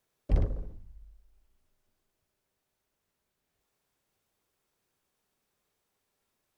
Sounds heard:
knock, door, domestic sounds and home sounds